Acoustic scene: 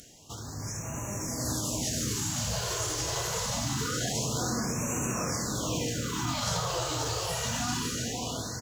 cafe